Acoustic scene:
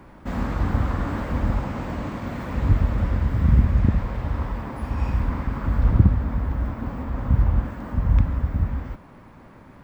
residential area